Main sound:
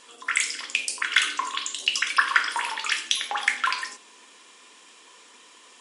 drip